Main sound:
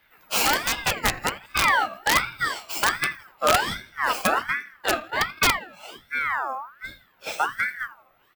laughter